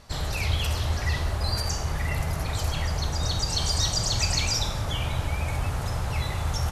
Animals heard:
Gray Catbird, Ovenbird, Tufted Titmouse